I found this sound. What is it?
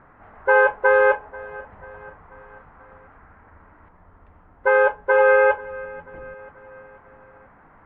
Car horn sound:
Hello friends, you are good to use this sound.
Have time come check out tons more of my sounds.
Feedback would be great.. THANKS!
honk, car-horn, beep, beep-beep, horn, car